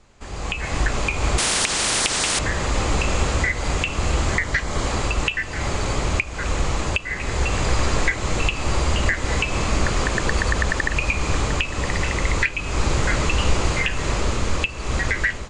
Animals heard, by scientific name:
Boana bischoffi, Sphaenorhynchus surdus